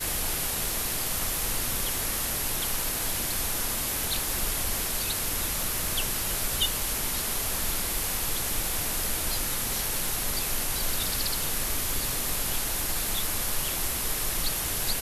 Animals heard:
Hawaii Amakihi, House Finch, Warbling White-eye